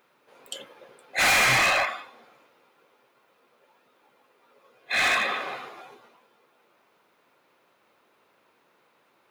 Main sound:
sigh